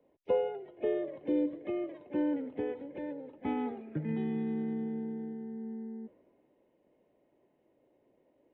short guitar transitions descending
Recorded with Epiphone sheraton II pro into a Mixpre 6 via DI box, cleaned up and effects added.
descending, electric, guitar, riff